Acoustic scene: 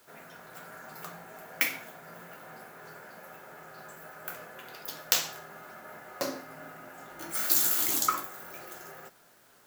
restroom